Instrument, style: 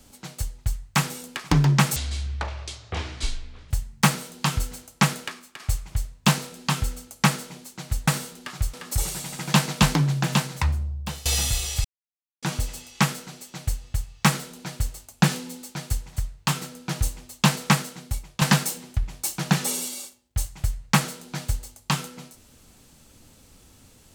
drum kit, latin